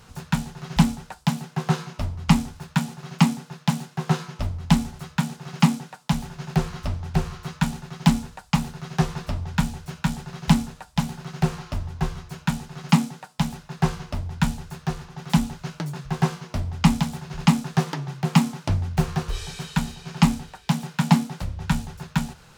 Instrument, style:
drum kit, neworleans